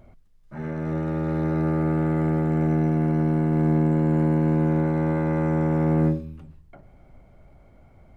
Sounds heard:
bowed string instrument, musical instrument, music